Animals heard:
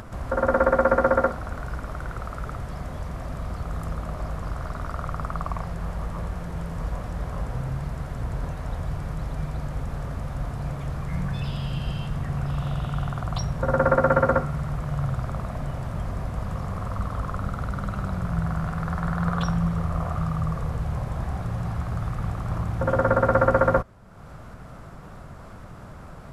Red-winged Blackbird, unidentified bird